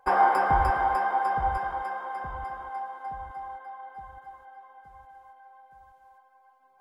End of Time
This sound was a creation for Logon and Logofsound on a OS.